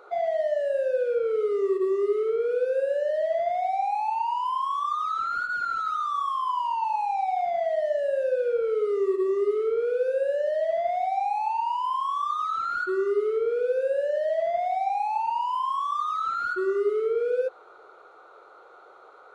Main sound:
siren